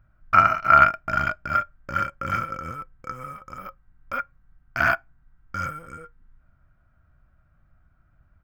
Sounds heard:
burping and eructation